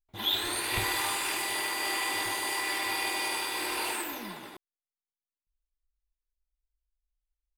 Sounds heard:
domestic sounds and home sounds